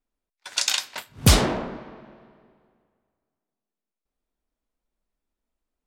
GASP Sniper Load and Fire 1
Sound FX for loading and firing a sniper rifle - variation 1.
Shot, FX, Weapon, Action, Sniper